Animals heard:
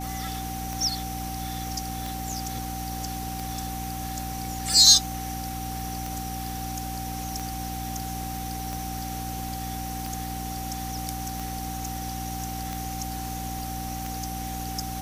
Hadada Ibis